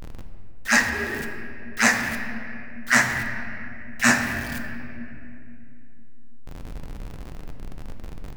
Toy Pig MM108
A cute toy pig recorded with a Canon SX 510HS in the most non professional environment possible.
I used a De-reverb, a De-noise toosl and some EQ.
animal, cute, funny, pig, piggy, toy